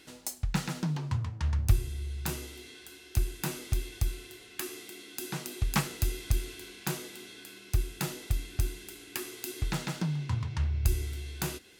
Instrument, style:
drum kit, rock